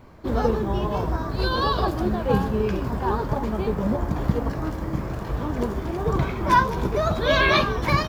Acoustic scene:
residential area